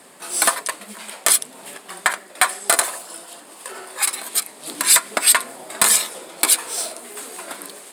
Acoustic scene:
kitchen